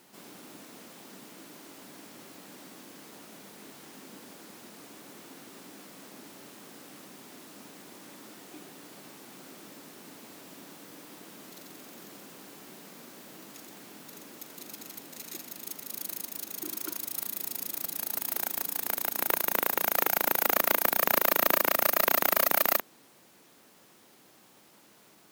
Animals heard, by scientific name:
Anelytra tristellata